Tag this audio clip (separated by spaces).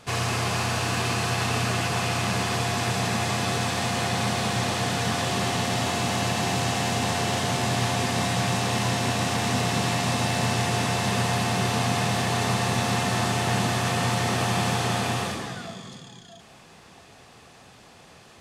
Electric Machine